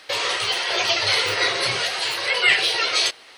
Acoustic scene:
restaurant